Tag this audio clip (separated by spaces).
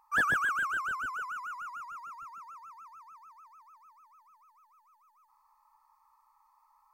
frequency-modulation oscillator digital Reason LFO FX